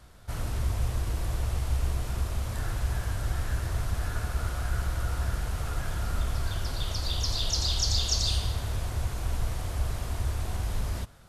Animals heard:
American Crow, Ovenbird